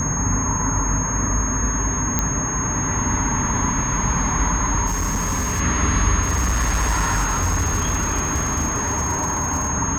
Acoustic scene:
street